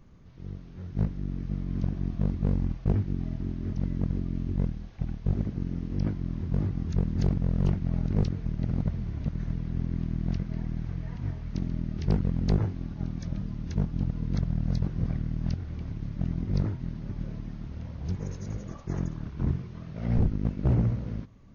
HUMMING BIRDS (7-15-2013)
I recorded this with a Yamaha Pocketrak that I taped to the feeder and enhanced the vol. with Sony Sound Forge. It was fun to watch their reaction to the recorder but they eventually figured out it was harmless. Hunger overcomes fear every time. :O) Here and there you can hear our TV in the background as I forgot to mute it. Thanks. :O)
WINGS, HUMMINGBIRD, CHIRPING